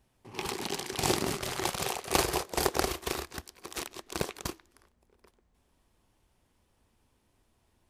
rohr+tüte04
pulling a metal bag out of a metal pipe
bag, metal, pipe, pull, tube